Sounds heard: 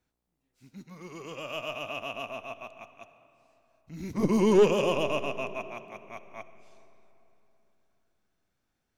laughter, human voice